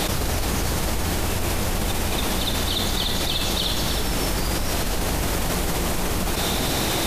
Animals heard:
Black-throated Green Warbler, Ovenbird